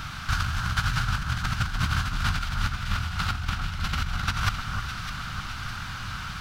Again a feedback loop generated by my mixer and a Boss digital delay
and played through my inexpensive speakers. Recorded with a SM57 to
Minidisk.
Sound file was processed in Soundforge. I pitched the file down and
added some reverb. Used the equalizer to emphasize certain frequencies and copied some fragments and layered them.
You
hear a hard blowing high frequency wind, that's blowing very steady.
Also there's some low frequency rumble. The hiss is quite sharp.